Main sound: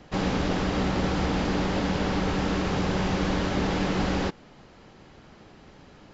pump